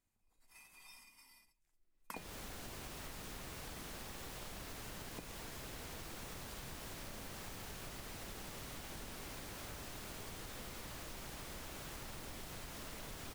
Grosses briques2
two bricks rubbed against each other with some tick on.
bricks, big-bricks